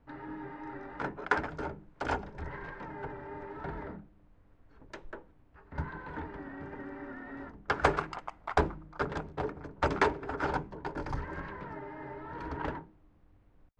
cassette being loaded into deck 1
Cassette being loaded into cassette deck.
casette-tape, noise, tape